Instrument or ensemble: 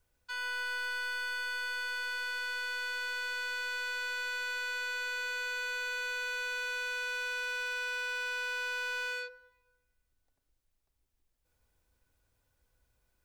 accordion